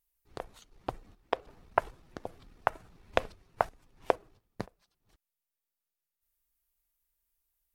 Moving, female steps.